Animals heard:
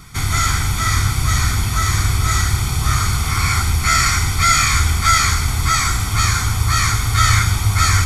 American Crow